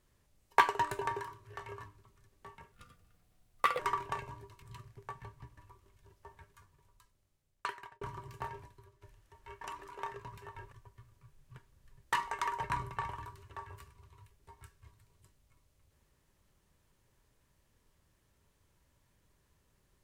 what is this
Rolling Can Sound 2
Recorded rolling can sound. I Used AT2020 microphone